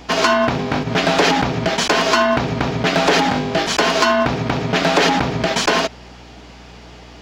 drummer X remix 3 (original : "junk break" by VEXST)
VST slicex combination + FL studio sequencer + db glitch effect vst
groovy, loops, drum, quantized, loop, drumloops, drums, beats, beat